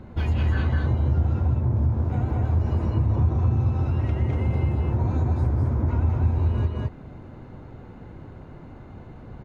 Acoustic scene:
car